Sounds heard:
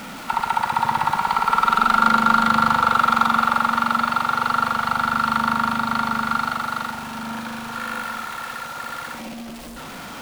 mechanisms